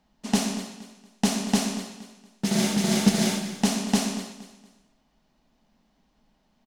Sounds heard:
snare drum, drum, percussion, musical instrument, music